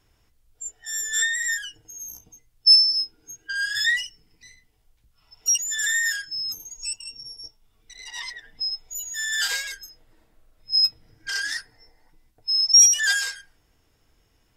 I recorded these sounds made with a toy meat grinder to simulate a windmill sound in an experimental film I worked on called Thin Ice.Here are some variations of speed and rhythms with a meat grinder.